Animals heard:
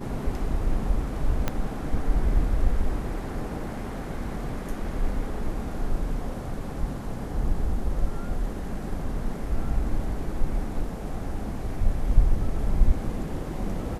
Canada Goose